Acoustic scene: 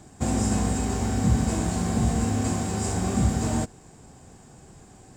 cafe